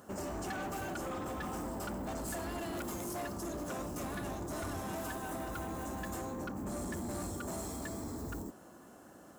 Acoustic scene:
car